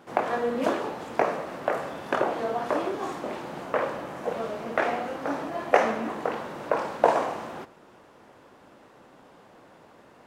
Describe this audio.
a woman in heels walks below my balcony
city, field-recording, people, walking